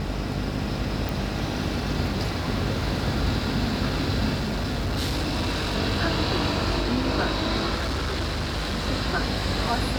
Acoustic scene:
street